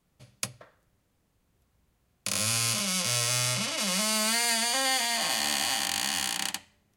Squeaky door hinge
You'll reach for your can of WD 40 when you hear this creaky door hinge.
squeaky, hinge, door